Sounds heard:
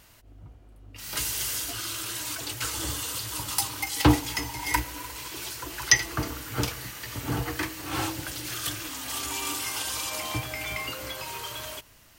cutlery dishes, phone ringing, running water